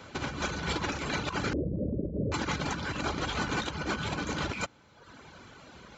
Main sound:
pump